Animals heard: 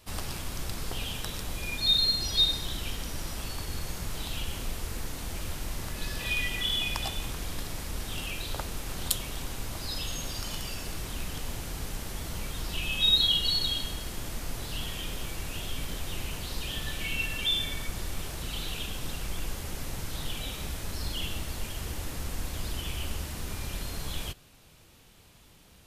Hermit Thrush, Red-eyed Vireo